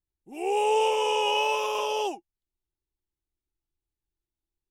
Low long scream
Screaming low and loud, showing the appearance of multiphonics in a voice when screaming. Possibly caused by noise resonance in in throat area.
Recorded with Zoom H4n
bawl, bellow, clamor, human, long, low, male, noise, resonance, roar, scream, vocal, voice